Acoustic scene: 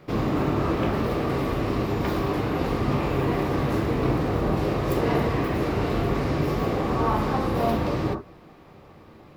subway station